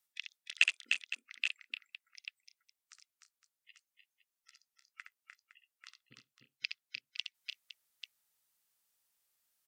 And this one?
Wet sounds, they could be many things ... some innocent, some not.
wetness, fluid, slurp, damp, slick